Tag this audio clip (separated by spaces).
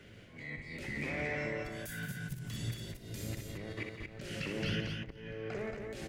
140 Backing Bass BPM Drums Guitar Jazz Loop Music Synth